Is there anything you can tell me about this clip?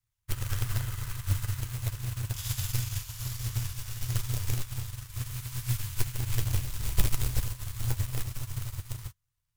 Shadow Maker - Cellar
What you hear is the sound of an old mystic Engine, or something else, i don´t know. it haunts this old house for almost ten years. Will you discover the truth that lies beyong the darkness of the houses cellar? I made it with Audacity. Use it if you want and you don´t have to ask me to. But i would be nice to tell me, when you used it in one of your projects.
Ambiance, Ambience, Ambient, Atmosphere, Cellar, Cinematic, Creature, Creepy, Dark, Drone, Engine, Entrance, Evil, Fantasy, Film, Free, Ghost, Hall, Halloween, Horror, Light, Maker, Movie, Nightmare, Passing, Public, Scary, Shadow, Sound, Spooky